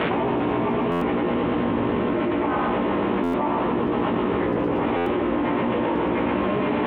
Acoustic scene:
subway